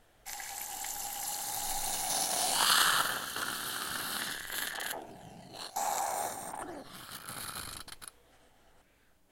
Alien thermos
This is the weird sound of my thermos flask after pouring boiling water. The sound is created by the pressure of the water trying to escape.
Sounds like and alien language!
Recorded with the Zoom H4N.
water, organic, thermos, weird, experimental, liquid, pressure, alien